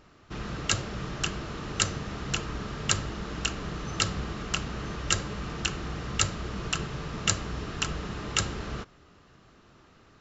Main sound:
valve